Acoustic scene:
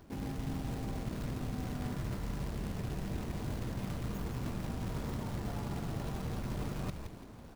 subway